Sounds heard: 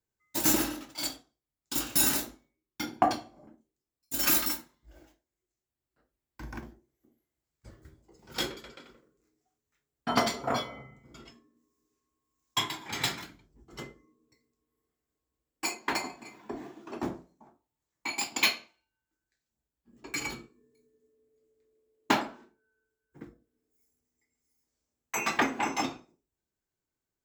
cutlery dishes